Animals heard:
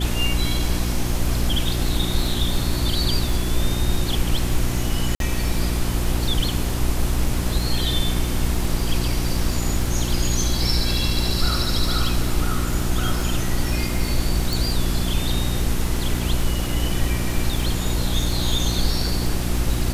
American Crow, Black-throated Blue Warbler, Brown Creeper, Eastern Wood pewee, Pine Warbler, Red-eyed Vireo, Wood Thrush, Yellow-rumped Warbler